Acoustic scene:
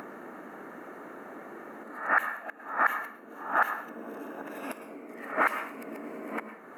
kitchen